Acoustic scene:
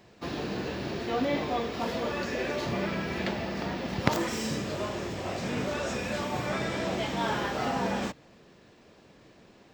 cafe